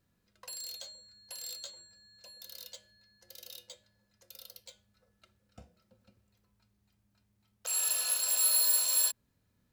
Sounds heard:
alarm, clock, mechanisms